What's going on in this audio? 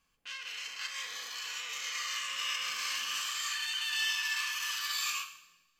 Fork scraping metal 1
Fork scraping metal sound, like nails scraping sound